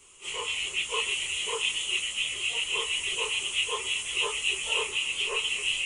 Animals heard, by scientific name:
Boana faber, Sphaenorhynchus surdus